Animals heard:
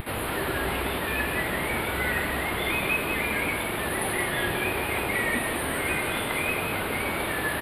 Yellow-backed Oriole